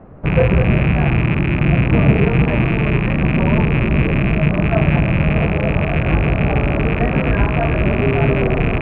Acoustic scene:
subway